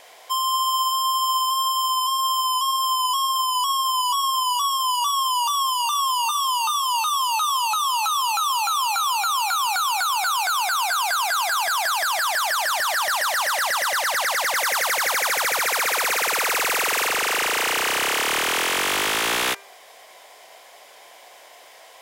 Simple Wobbles which get faster and higher, made with Massive in Fl Studio
BPM: 145
Wobble, Dubstep, Rise, Elevator, Upfilter, Up, Studio, Massive, Fl, Psytrance